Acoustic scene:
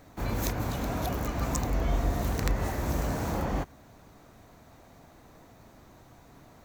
street